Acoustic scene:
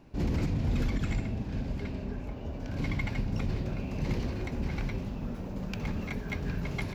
bus